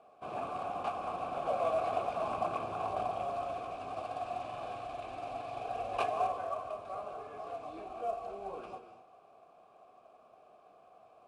Bar de Seu André a noite - Bar do Seu André at night
Homens conversam, dão risadas e jogam dominó, enquanto carros passam buzinando e pessoas conversando.
Gravador por: Bruna Maria
Equipamento: Tascam DR 40
Data: 24/Mar/2015
Hora: 19h38
Men talk, laugh and play dominoes, while cars pass honking and people talking.
Recorded by: Bruna Maria
Equipment: Tascam DR 40
Date: Mar/24 /2015
Time: 7:38 p.m.
bar, carros, cars, conversas, conversations, field-recording, homens, men, moto, motorcycle, people, pessoas